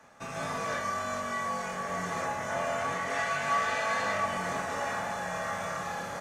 annoying-neighbors-on-saturday-afternoon
annoying neighbors on saturday afternoon
circular, germany, homeworker, neighbors